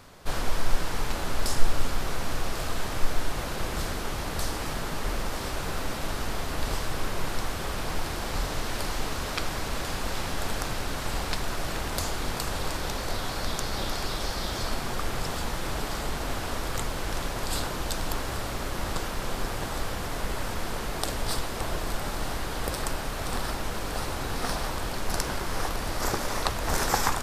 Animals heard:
Ovenbird